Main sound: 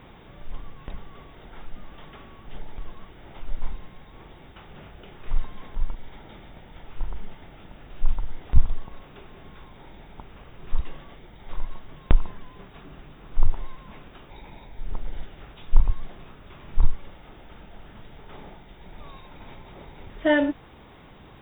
mosquito